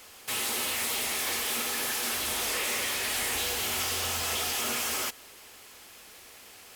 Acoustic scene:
restroom